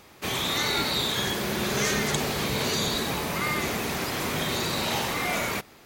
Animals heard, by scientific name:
Yoyetta celis